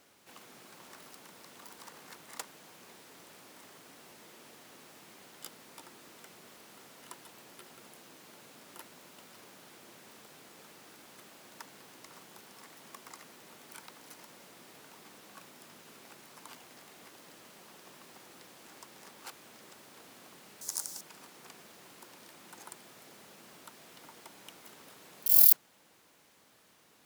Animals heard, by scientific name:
Rhacocleis buchichii